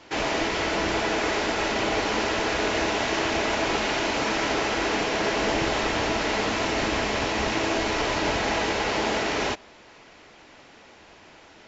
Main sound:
fan